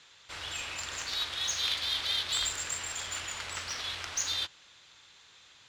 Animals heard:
Black-capped Chickadee